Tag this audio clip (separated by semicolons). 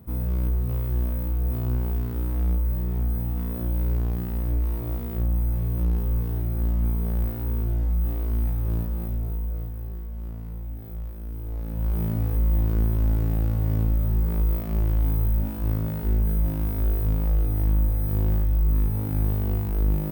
32030Hz; sawtooth; sweep; 32020Hz